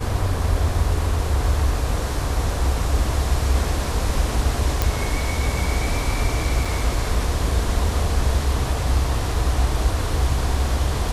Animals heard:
Pileated Woodpecker